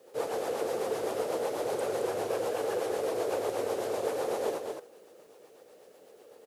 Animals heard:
American Robin